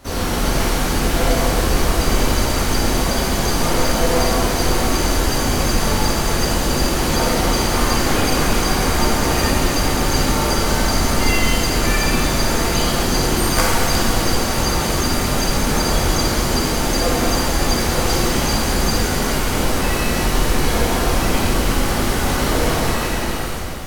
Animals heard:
Yellow-backed Oriole